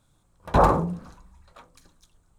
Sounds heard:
liquid